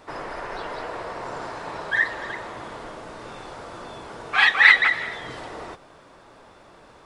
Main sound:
dog bark